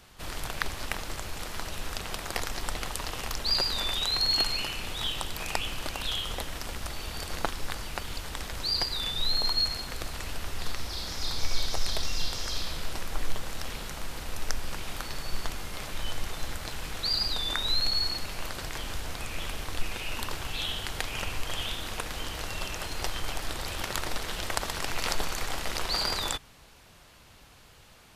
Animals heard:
Black-throated Green Warbler, Eastern Wood pewee, Hermit Thrush, Ovenbird, Scarlet Tanager